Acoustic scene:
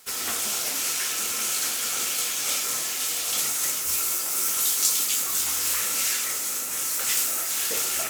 restroom